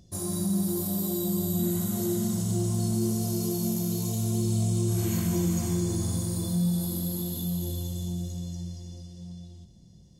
Live - Space Pad 04
Live Krystal Cosmic Pads